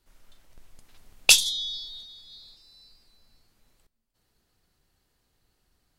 Swords Clash 4
*Ting Ting* :D use for whatever you'd like